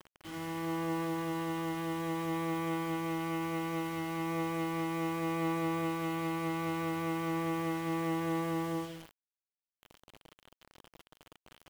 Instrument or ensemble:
cello